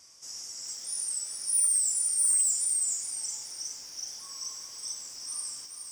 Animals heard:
Screaming Piha